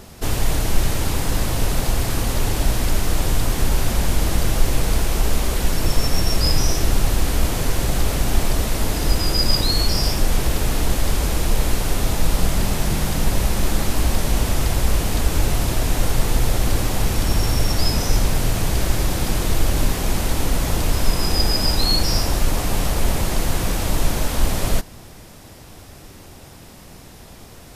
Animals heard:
Black-throated Green Warbler